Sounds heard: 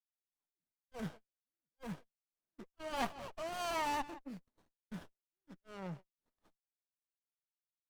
crying and sobbing, human voice